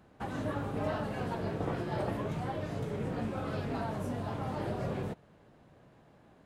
130215 - AMB INT - Peckham Pub
Recording made on 15th feb 2013, with Zoom H4n X/y 120º integrated mics.
Hi-pass filtered @ 80Hz. No more processing
Interior of a Pub on Peckham
pub, ambience, crowd, london